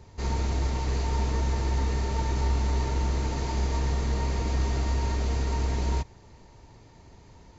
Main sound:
fan